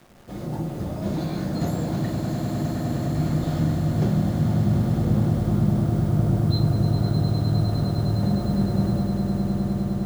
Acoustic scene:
bus